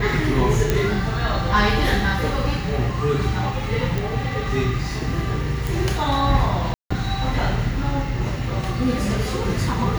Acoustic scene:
cafe